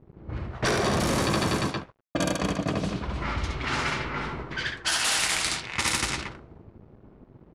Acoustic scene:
kitchen